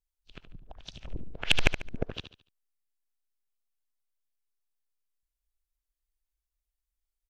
belt sound revesed with phaser effect